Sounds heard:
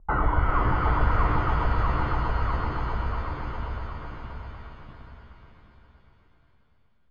gull and seagull, bird, wild animals, animal